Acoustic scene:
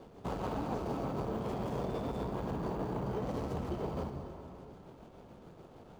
subway station